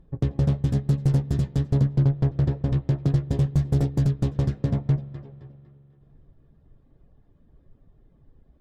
27 ca dnb layers
These are 175 bpm synth layers background music could be brought forward in your mix and used as a synth lead could be used with drum and bass.
sample, fx, samples, background, multi, layers, lead, layer, synth, bass, drum